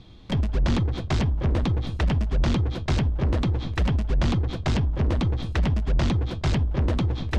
hard swinging techno loop
techno, hard